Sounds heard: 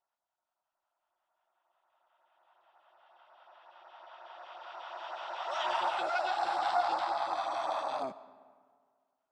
screaming, human voice